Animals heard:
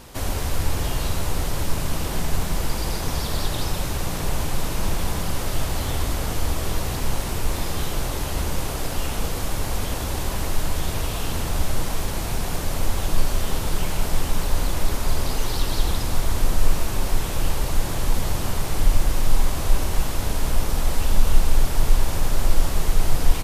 Magnolia Warbler, Red-eyed Vireo